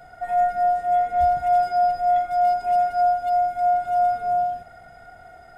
STE-006-tibetanbowls-lisbon
Testing some tibetan bowls in a flea-market in Lisbon.
city, field-recording, flea-market, lisbon, portuguese, soundscape, street, tibetan-bowl, voices